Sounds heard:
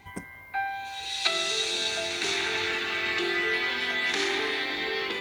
keyboard typing, phone ringing